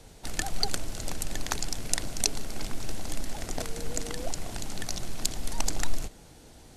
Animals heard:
Hawaiian Petrel